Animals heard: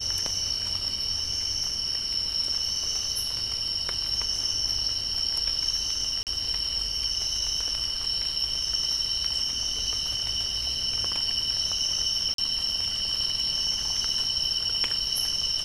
White-eared Ground-Sparrow